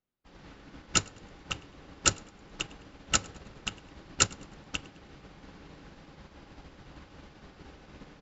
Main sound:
valve